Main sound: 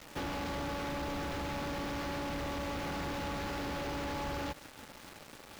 fan